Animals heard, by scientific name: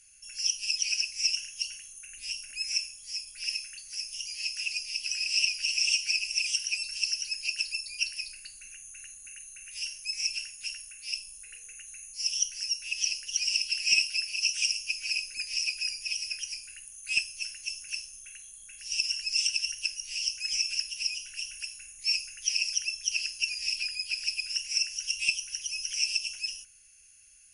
Dendropsophus minutus, Dendropsophus nanus, Leptodactylus podicipinus